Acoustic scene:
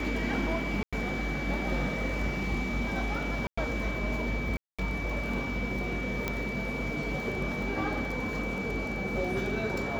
crowded indoor